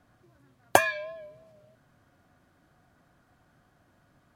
Dog bowl half filled with water
half-filled water bowl